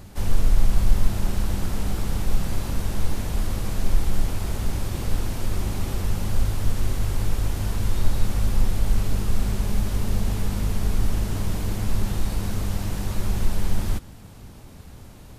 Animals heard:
Hermit Thrush